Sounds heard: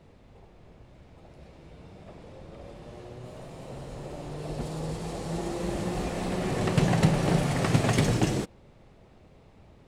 vehicle